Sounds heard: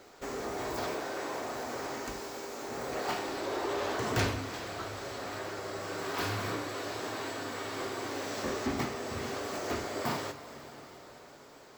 vacuum cleaner